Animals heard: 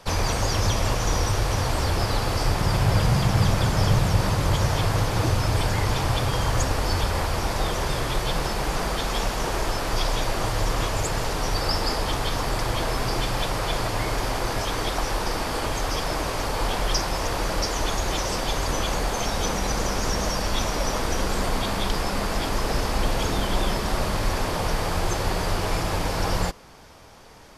Social Flycatcher